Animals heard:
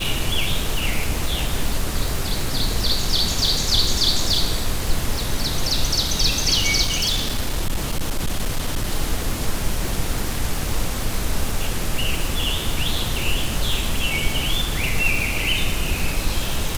American Robin, Ovenbird, Rose-breasted Grosbeak, Scarlet Tanager